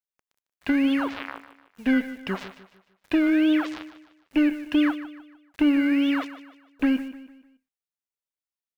TUu tutu
First try, homemade_vocoder.
homemadevocoder, vocodervice1